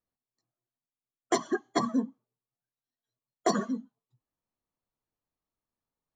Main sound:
cough